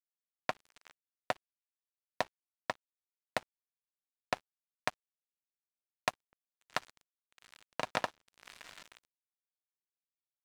New year fireworks
background, firework, new, year